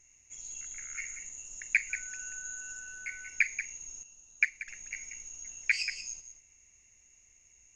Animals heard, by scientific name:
Dendropsophus minutus, Leptodactylus podicipinus, Pithecopus azureus